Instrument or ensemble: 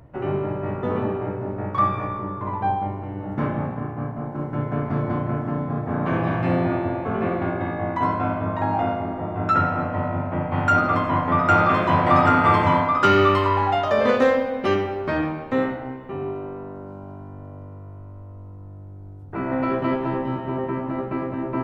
solo piano